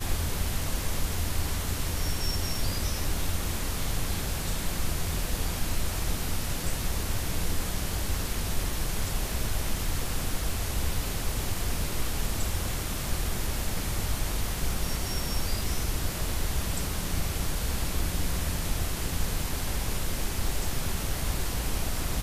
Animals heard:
Black-throated Green Warbler